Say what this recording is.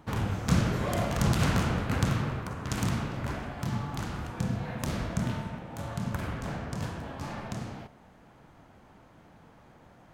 basketball high school gym1
basketball high school gym